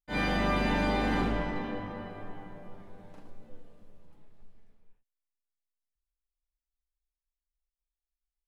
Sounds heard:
organ, keyboard (musical), musical instrument, music